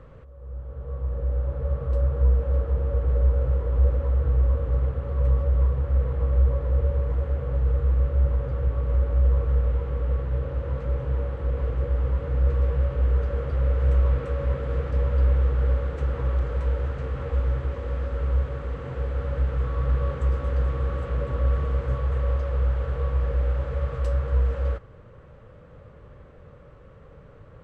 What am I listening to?
Outdoors train staition intuitively mastered (I am not a mastering expert) EQed etc.